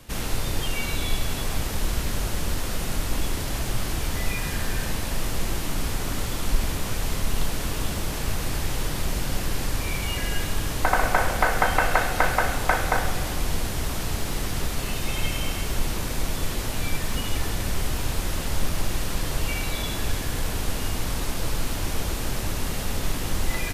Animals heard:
Wood Thrush, Yellow-bellied Sapsucker